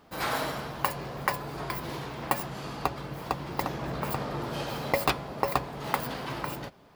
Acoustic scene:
restaurant